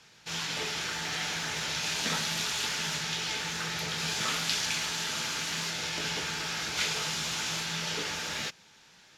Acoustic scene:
restroom